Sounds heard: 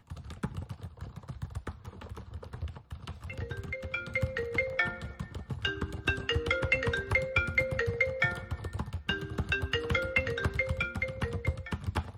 keyboard typing, phone ringing